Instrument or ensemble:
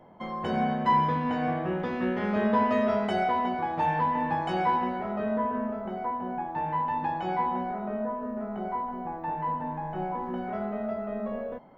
solo piano